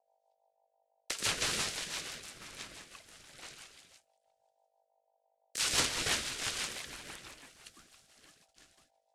Foley Natural Water Jump Mono
Jump into water (x3)
Gears: Tascam DR-05
beach, body, field-recording, human, jump, jumping, pool, river, sea, splash, splashing, swim, swimming, swimming-pool, water